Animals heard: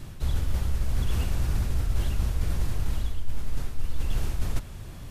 Red-eyed Vireo